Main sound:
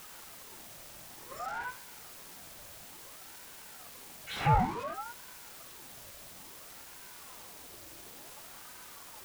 sneeze